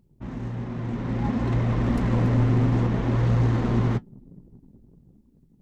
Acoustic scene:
subway